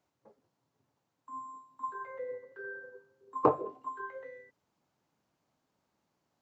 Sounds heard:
phone ringing